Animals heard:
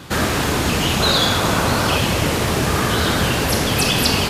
American Crow, Blue-headed Vireo, Red Squirrel, Red-eyed Vireo